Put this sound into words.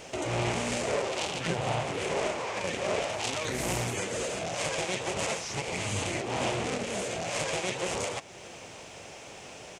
Radio-Interception-3A1
Intercepted Radio Transmissions.
Sound Effects created for use in a Project with The Anthropophobia Project.
Sounds of intercepted transmission, radio reception.
"Money can Destroy everything it Touches" - George Zong